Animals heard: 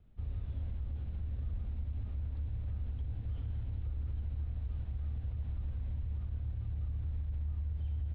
American Crow